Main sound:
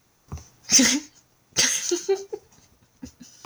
laughter